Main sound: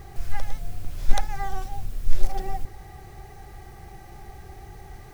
mosquito